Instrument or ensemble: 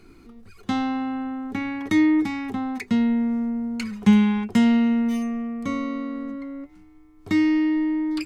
acoustic guitar